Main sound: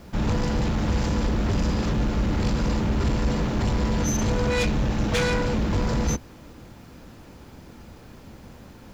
slide rail